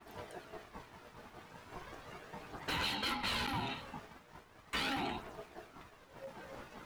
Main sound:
throat clearing